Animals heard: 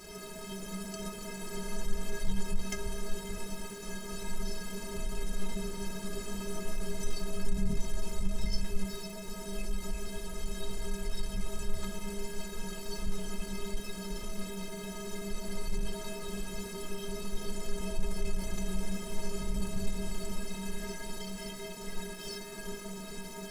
Erckel's Francolin, Eurasian Skylark, Hawaii Amakihi